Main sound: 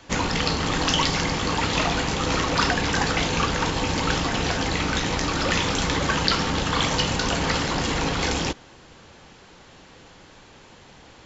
pump